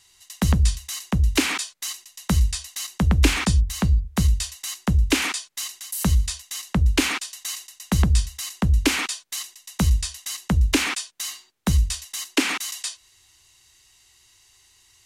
Drums Electronic Loop 128 bpm
IDM ambient experimental drums loop. 128 bpm
w3ird0-d4pth
sticks, percs, 130-bpm, drum-loop